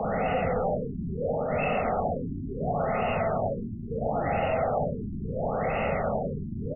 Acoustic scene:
cafe